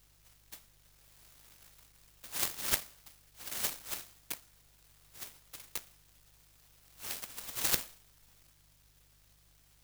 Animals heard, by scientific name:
Dendropsophus minutus, Dendropsophus nanus, Physalaemus albonotatus, Pithecopus azureus